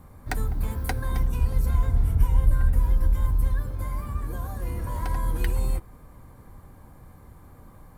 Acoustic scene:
car